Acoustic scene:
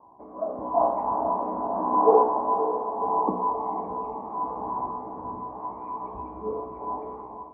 park